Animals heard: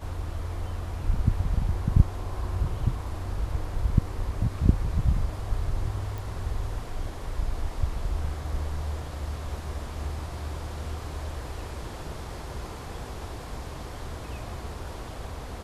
Baltimore Oriole